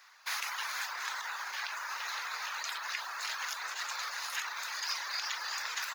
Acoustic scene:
park